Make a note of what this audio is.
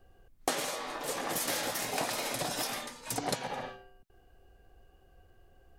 Metal Crash
Various metals clashing. Recorded with AKG-C414 microphone.
impact, crash, hit, bang, metal